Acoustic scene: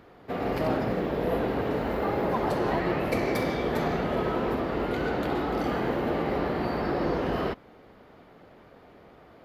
crowded indoor